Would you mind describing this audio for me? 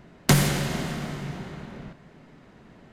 SNARE REVERB
A Snare with reverb
drum, drums, hit, percussion, sample, snare